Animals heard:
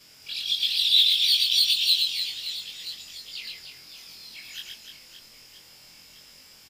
Black-backed Puffback, Common Bulbul